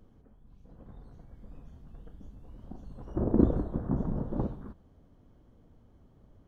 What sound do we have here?
Thunder & Kookaburra Magpies Parrots
After this thunder-clap you can hear a distant Kookaburra and some Magpies reply. I love it when it rains and thunders. Recorded from my back yard (under a veranda). The sounds of parrots and other birds can be heard as the thunder storm rolls in. Recording chain: AT3032 stereo mics (50 cm spacing) - Edirol R44 (digital recorder).
australia, storm, boom